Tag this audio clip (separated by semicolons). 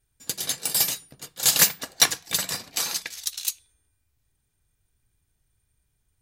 foley; sounddesign; sfx; indoor; sound; kitchen; effect